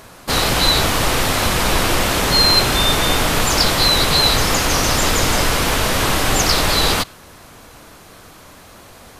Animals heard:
Mountain Chickadee, Wilson's Warbler